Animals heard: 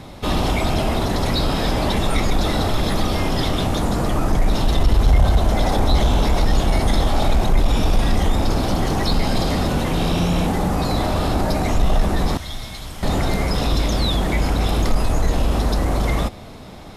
Red-winged Blackbird, unidentified bird